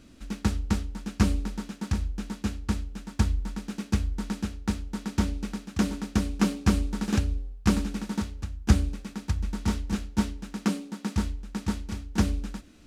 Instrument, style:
drum kit, jazz